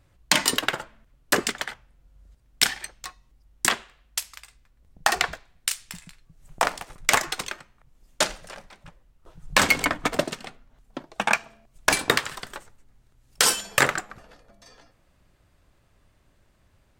Small Plastic Break Sounds SFX
Small plastic part crashing into misc. objects around workshop and breaking. Good for small plastic items being broken.